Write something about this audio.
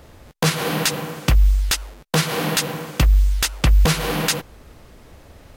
a very loud, dubstep inspired drum loop in 140bpm.